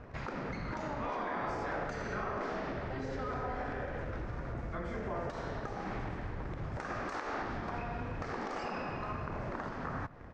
high school gym playing badminton Montreal, Canada
badminton, Canada, gym, high, playing, school